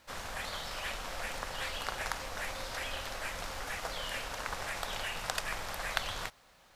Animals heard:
Red-eyed Vireo, Unknown Mammal